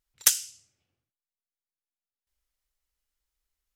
Pulling the trigger on a revolver in a room. No gun shot.
gun, pull, shoot, trigger